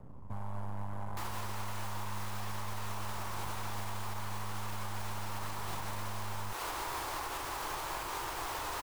Sound of power station.